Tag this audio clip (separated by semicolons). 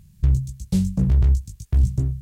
Analog; Classic; Drum-Machine; Lofi; Waltz; Yamaha-MR10